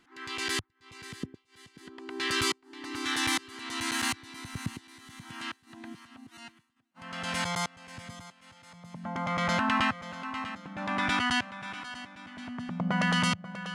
Oblong - FUNX STEM
I think this is a side chain out put I did this with a Yamaha Motif keyed off a un known BPM beat. Maybe 120 or 140.